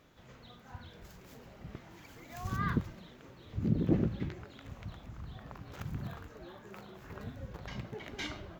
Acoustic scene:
park